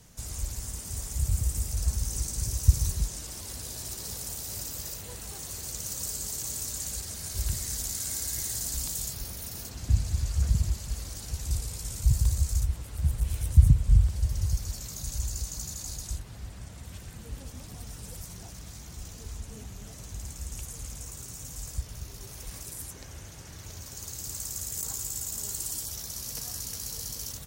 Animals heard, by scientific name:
Chorthippus biguttulus